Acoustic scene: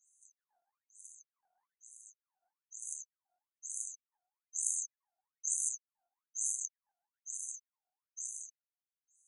residential area